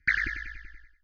Retro, Underwater Shot
If you enjoyed the sound, please STAR, COMMENT, SPREAD THE WORD!🗣 It really helps!
attack, fire, firing, game, gun, retro, sea, shoot, shooting, shot, undersea, underwater, water, weapon